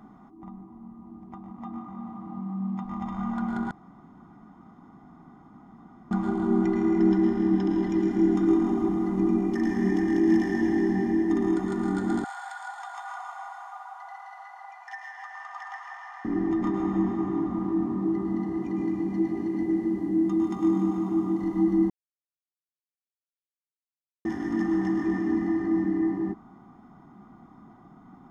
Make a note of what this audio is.
Kalimba Atmosphere
sampled my kalimba & stretched the sound
used tool: FL Studio